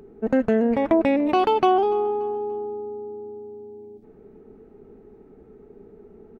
guitar abstract melody5
jazz guitar recorded
guitar, jazz